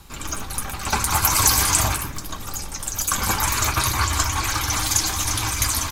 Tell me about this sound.
Water dripping, captured from under the sink. I filled the sink while holding a sponge on the drain, then let the water slowly escape down the pipe to record the texture. I do not remember if the water was warm or cold, please don't ask.